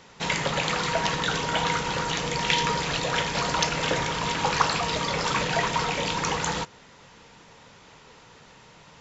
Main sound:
pump